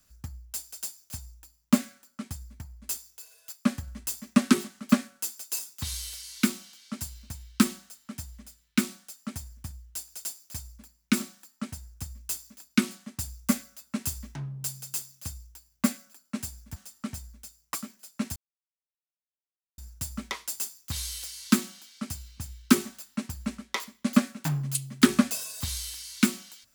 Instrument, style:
drum kit, neworleans